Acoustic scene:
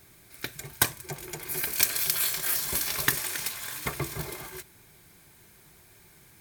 kitchen